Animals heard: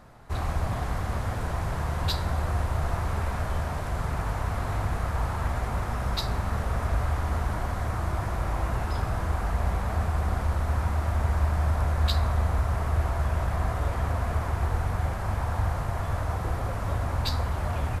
Red-winged Blackbird